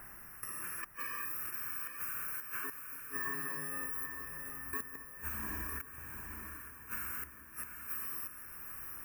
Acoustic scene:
elevator